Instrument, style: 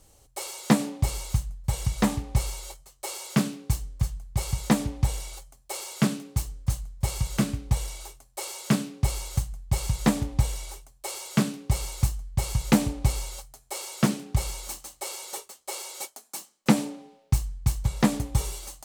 drum kit, hiphop